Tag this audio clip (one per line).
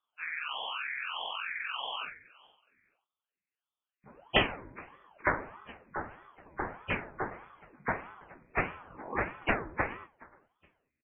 ambient
de
Industrial
metal
ntg3
R
r26
Roland
room
sounds